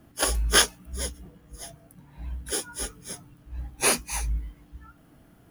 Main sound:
sniff